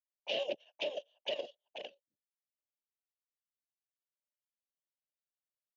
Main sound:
cough